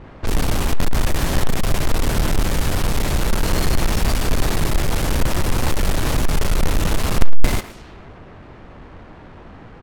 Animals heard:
Hermit Thrush